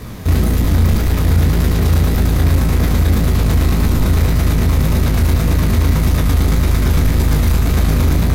FP Diesel Tractor Driving
Ford 4000 Diesel Tractor runs in cold weather.
farm, tractor, diesel, motor